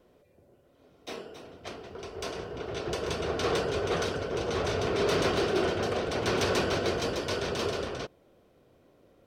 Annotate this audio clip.
contact metal cage shaking reverb long mono
This sound effect was recorded with high quality sound equipment and comes from a sound library called Metal Contact which is pack of 136 high quality audio files with a total length of 230 minutes. In this library you'll find different metal sound effects recorded with contact microphone.
metal, impact, mechanical, tool, tools, gear, metallic, shake, microphone, bars, shaking, clank, reverb, contact, bar, cage